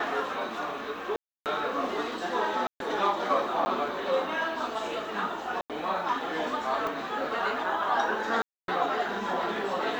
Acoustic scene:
crowded indoor